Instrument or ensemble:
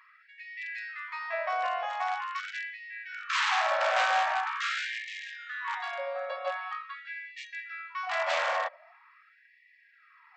solo piano